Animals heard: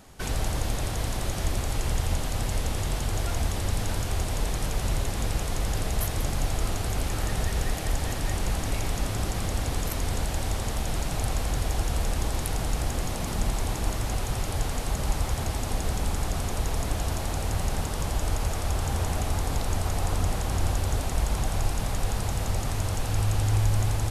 White-breasted Nuthatch